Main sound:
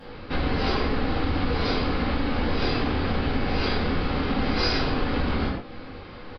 slide rail